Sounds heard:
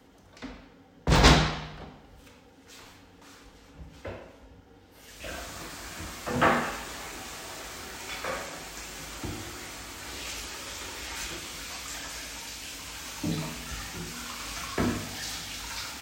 door open close, footsteps